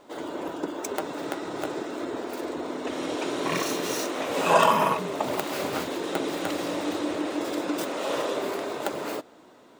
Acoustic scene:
car